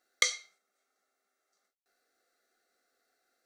Sticks of God 012
drumkit, real, stick